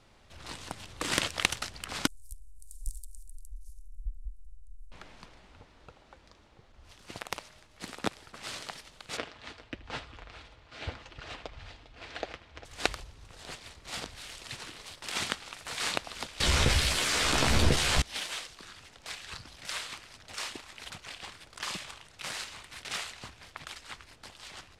walking ambience forest autumn crunchy step walking leafes leaves walk footstep crunch
ambience, autumn, crunch, crunchy, footstep, forest, leafes, leaves, step, walk, walking